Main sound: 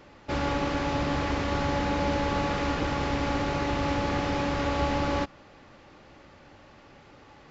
fan